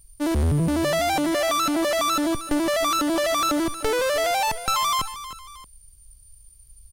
these are from LSDJ V 3.6 Compliments of a friend in Scotland.
Song 1 - 130 BPM
Song 2 - 110
Song 3 - 140
Take them and EnjoI the rush~!
construction, drums, gameboy, littlesounddestructionjockey, lsdj, melodies, nanoloop